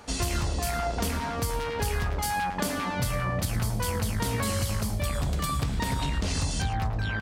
Short but effective original gamer's loop at 150 BPM, Key of D-minor.